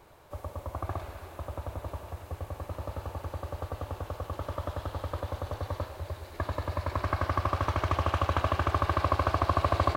AJS M 350 cm3, vm 1952. Lähestyy metsäpolulla, ajaa hitaasti ohi ja etääntyy. Pakoputki pärisee.
Paikka/Place: Suomi / Finland / Kitee / Kesälahti
Aika/Date: 19.07.1982